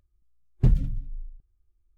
Wall Bump 1
A single bump sound from me accidentally hitting the wall while recording videos. I liked the sound of it so I uploaded it here. It was recorded with a Blue Yeti Microphone using Audacity.
hit, dry, surface, wood, wall, hollow, thump, thud, knock, bump, low-pitch, impact, low-rumble